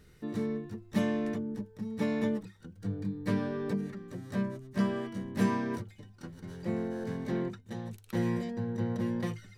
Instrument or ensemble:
acoustic guitar